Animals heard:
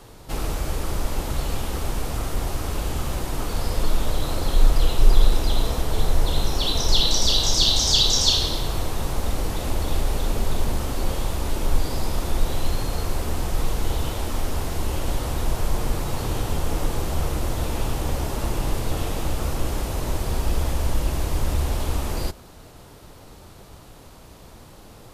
Eastern Wood pewee, Ovenbird